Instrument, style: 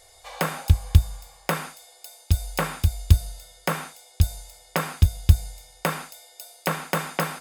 drum kit, rock